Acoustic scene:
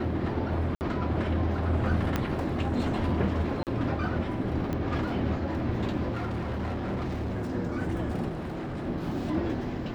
bus